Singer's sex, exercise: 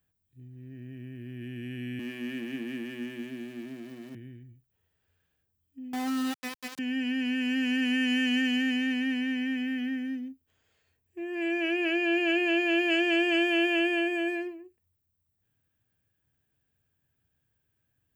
male, long tones